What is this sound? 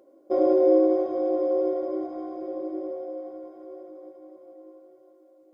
Start Sounds 011
Start Sounds | Free Sound Effects
stars, arcade, indiedb, video, IndieDev, games